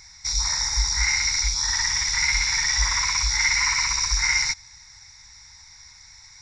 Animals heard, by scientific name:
Boana albopunctata, Physalaemus cuvieri